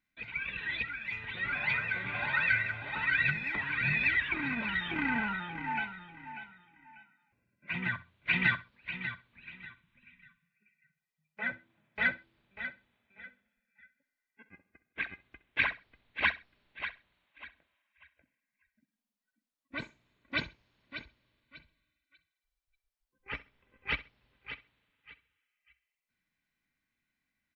Creepy Guitar-Medium delay
Some spooky sound effects created by using my guitar and a vintage analog delay unit. Medium delay.
delay, guitar